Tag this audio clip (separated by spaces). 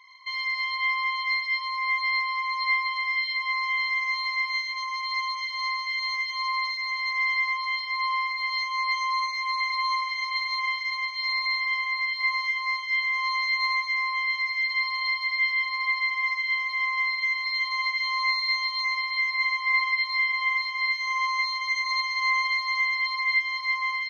overtones ambient multisample pad